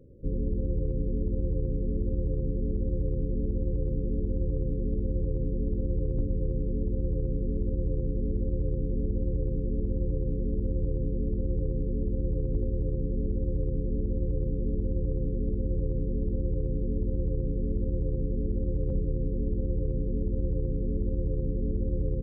A deep, windy loop that sounds like nothing in particular, but makes you feel uneasy. Could be used to establish a feeling of anxiety or fear.
creepy, air, artificial, phantom, deep, suspense, weird, thrill, spooky, drone, ambience, atmosphere, wind, scary, ambient, dark, haunted, anxious, horror, eerie